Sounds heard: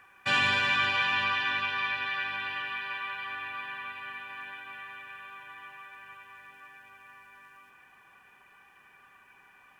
musical instrument, music